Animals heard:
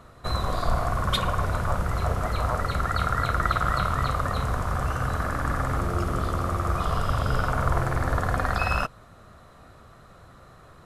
Eastern Phoebe, Northern Cardinal, Red-winged Blackbird, unidentified bird